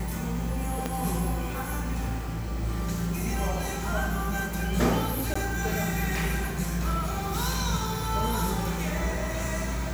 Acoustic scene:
cafe